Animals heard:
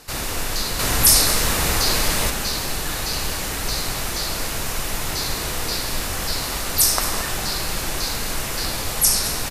Eastern Chipmunk